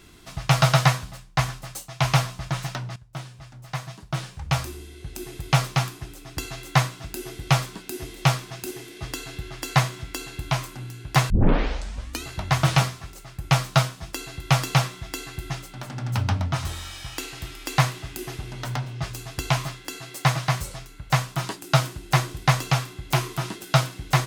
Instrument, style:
drum kit, latin